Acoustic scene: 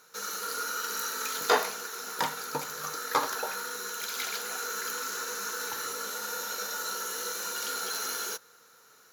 restroom